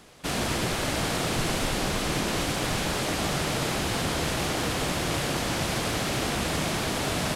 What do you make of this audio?
Big waterfall 2 at Krka falls
A big waterfall at Krka falls.
ambience, falls, field-recording, krka, water, waterfall